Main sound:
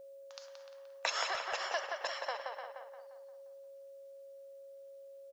cough